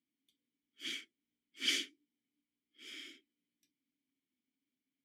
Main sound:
sniff